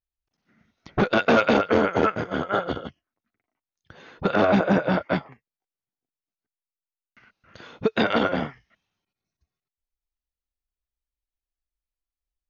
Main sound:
throat clearing